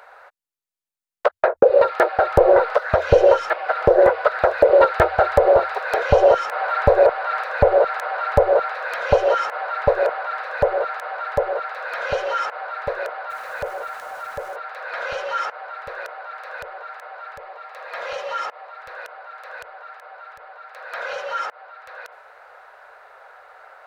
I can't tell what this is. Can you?
Flower loop 80 bpm 1
Since I really liked his description I had to pay him an honour by remixing this samples. I cutted up his sample, pitched some parts up and/or down, and mangled it using the really very nice VST plugin AnarchyRhythms.v2. Mastering was done within Wavelab using some EQ and multiband compression from my TC Powercore Firewire. This loop is loop 1 of 9.